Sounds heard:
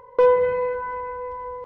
piano, keyboard (musical), musical instrument, music